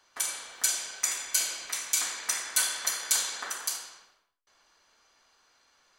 Metallic Pipe Hits on Concrete in Basement
Hitting a metallic pipe on a concrete floor in a big room. Recorded in stereo with Zoom H4 and Rode NT4.